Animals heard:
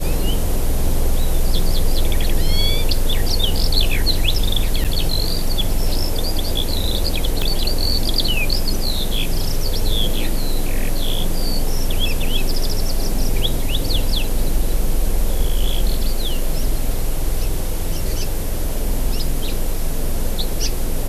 Eurasian Skylark, Hawaii Amakihi